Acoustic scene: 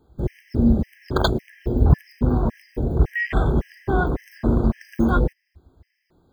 residential area